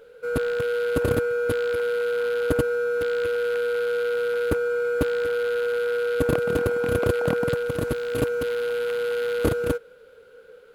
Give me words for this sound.
PGJ TelPickupCoil Recording Raw.02
In the spirit of the jam, as a thank you for the chance to be a part of such an awesome event and to meet new incredibly talented people, I decided to give away for free some samples of recording I did of electric current and some final SFX that were used in the game. I hope you find these useful!
telephone-pickup-coil, noise, electricity, electric-current